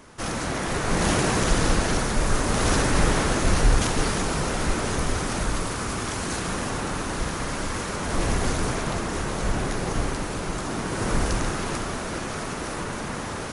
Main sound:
wind